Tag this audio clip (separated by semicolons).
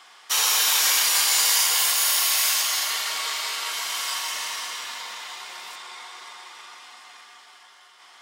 industrial; metal; power-saw; synthetic